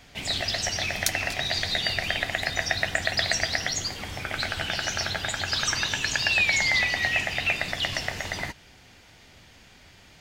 20060426.bolin.day.02
mixture of various bird species singing near a pond in Doñana National Park. Sennheiser ME62 into iRiver H120 / multiples cantos de pájaros cerca de una laguna
insects, nature, pond, spring, marshes, birds, field-recording, donana, white-stork